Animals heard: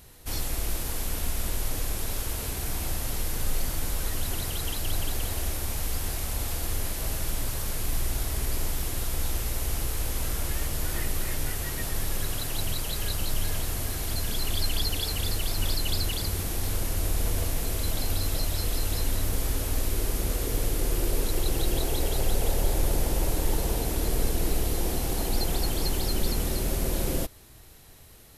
Erckel's Francolin, Hawaii Amakihi